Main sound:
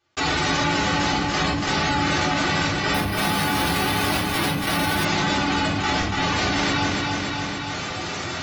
fan